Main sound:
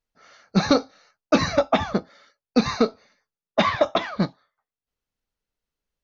cough